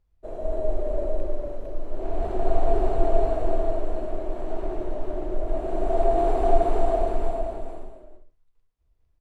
wind by human, blowing near the microphone (Behringer B1)